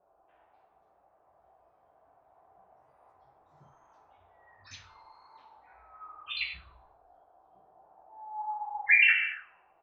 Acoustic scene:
park